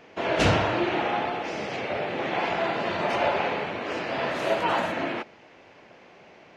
Athens-Street-Protest-Coronavirus-Lockdown-May-2020-20-39-51
Sounds of the crowd demonstrating against lockdown measures, in Kypselis, a municipality of Athens. May 2020, recorded with mobile phone.
protest, crowd, street, field-recording, city